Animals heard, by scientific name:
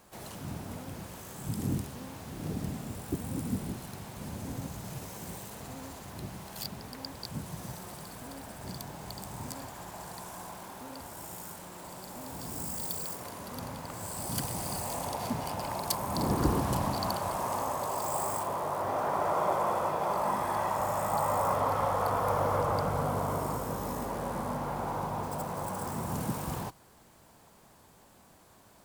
Chorthippus yersini